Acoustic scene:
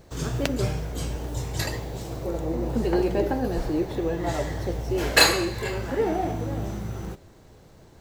restaurant